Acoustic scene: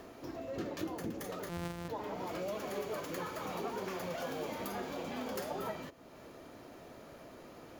cafe